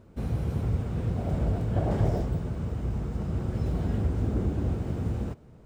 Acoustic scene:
subway